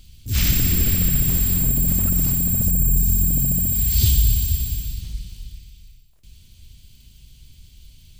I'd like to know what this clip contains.
Strange teleport sound
A strange throbbing high pitched teleport sound.
screech, high, magic, teleport, sc, fi, pitched